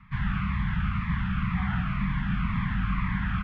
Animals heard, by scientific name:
Uromenus brevicollis